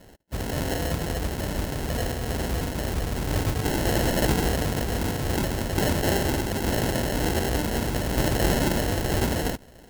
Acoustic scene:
subway station